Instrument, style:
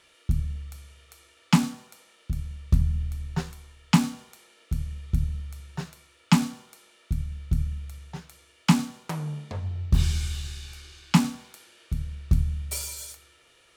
drum kit, rock